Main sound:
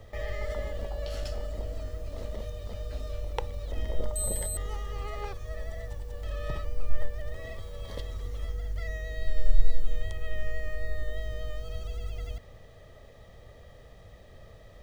mosquito